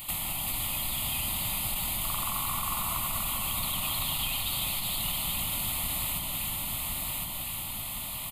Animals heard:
Dark-eyed Junco, Northern Flicker, Ovenbird, Purple Finch